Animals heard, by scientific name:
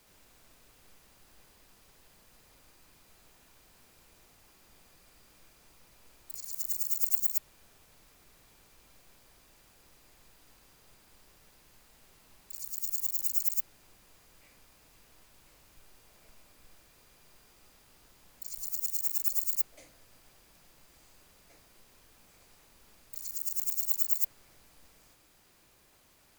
Parnassiana coracis